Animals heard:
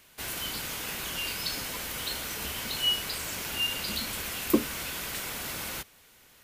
Chinspot Batis